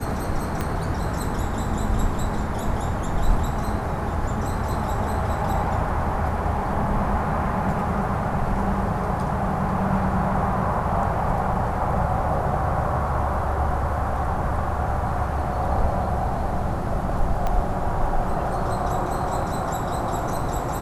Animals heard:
unidentified bird